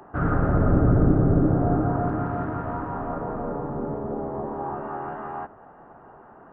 ab airlock atmos
suspense airlock deep space